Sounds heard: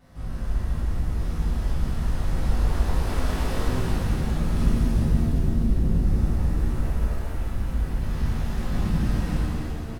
ocean, water